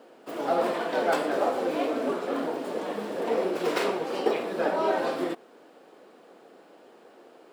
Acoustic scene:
crowded indoor